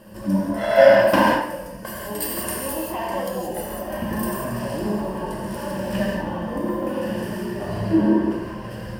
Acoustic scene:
restaurant